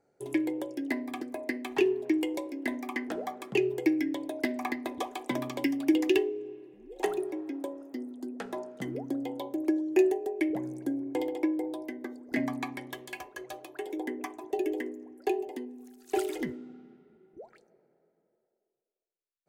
Creative Sounddesigns and Soundscapes made of my own Samples.
Sounds were manipulated and combined in very different ways.
Enjoy :)
Water, Wet, Serene, Playful, Dripping, Mermaid, Slit-Drum, Percussive, Pentatonic, Melody, Childish